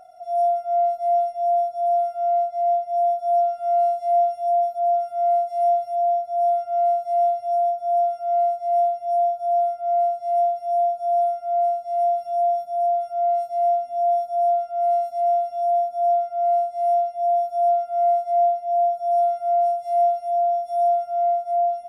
water wineglass4
Rubbing finger on wine glass filled with water. Recorded using mono microphone and ensemble. No post processing
00-M002-s14, rim, rub, water, wineglass